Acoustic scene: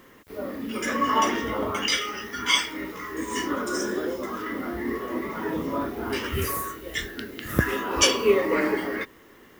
restaurant